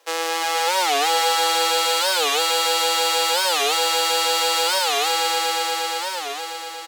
Transistor Organ Violin - E3
Sample of an old combo organ set to its "Violin" setting.
Recorded with a DI-Box and a RME Babyface using Cubase.
Have fun!
70s, sample, strings, electric-organ, electronic-organ, vibrato, analogue, transistor-organ, vintage, raw, combo-organ, string-emulation, analog